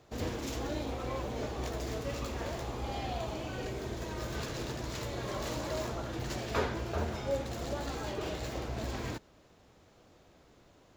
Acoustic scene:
crowded indoor